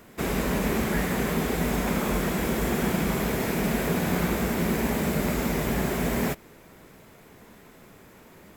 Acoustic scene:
subway station